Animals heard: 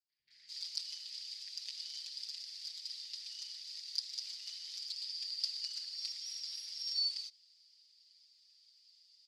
Black-throated Green Warbler, Pine Warbler, Unknown